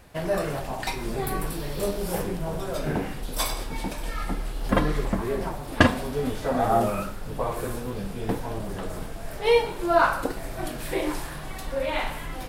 Ambiance of a Chinese restaurant in Shanghai